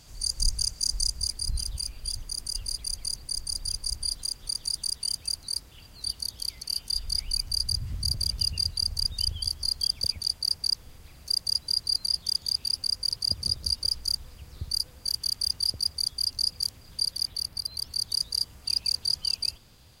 grillon-drome-mai-2008
some "grillons" as we call them in france, recorded in may 2008. the delicious sound of spring in provence.
field, fieldrecording, france, grillons, outdoor, provence, recordings